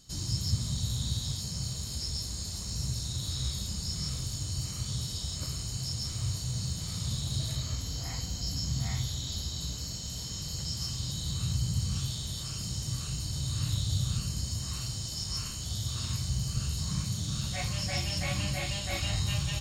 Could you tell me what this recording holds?
Forest near Calakmul, Campeche, Mexico
Night sounds near Mayan ruin Calakmul in southern Mexico.
field-recording, insects, nature